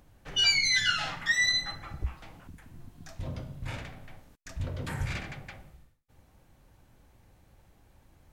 elevator button door
3 Elevator calling button, and outer door open/close sounds.
close, button, open, door, elevator